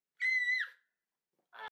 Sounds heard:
screaming, human voice